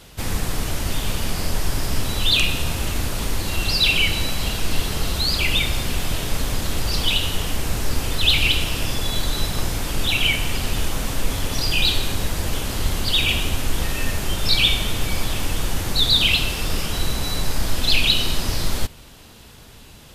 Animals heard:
Black-throated Green Warbler, Hermit Thrush, Ovenbird, Red-eyed Vireo